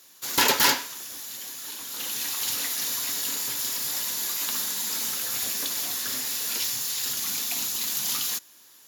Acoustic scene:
kitchen